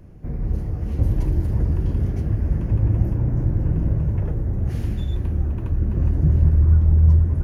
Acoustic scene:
bus